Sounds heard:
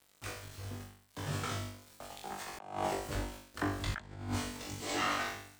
cutlery dishes